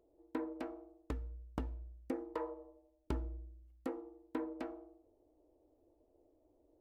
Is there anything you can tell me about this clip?
djembe grooves fanga2 120bpm
This is a basic Fangarhythm I played on my djembe. Recorded at my home.
africa, djembe, rhythm, percussion, drum, ghana